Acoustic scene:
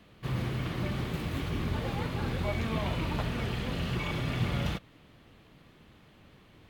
residential area